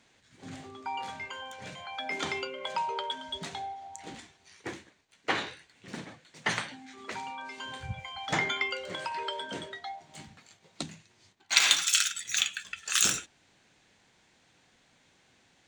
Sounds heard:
footsteps, keychain, phone ringing